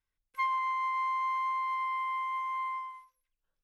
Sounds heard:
wind instrument and woodwind instrument, musical instrument, music